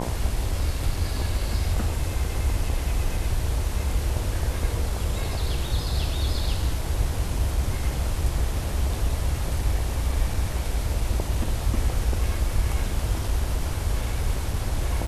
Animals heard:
Common Yellowthroat, White-breasted Nuthatch